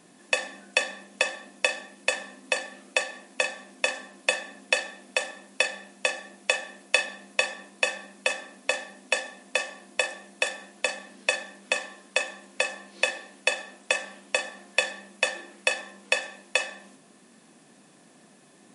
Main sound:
drip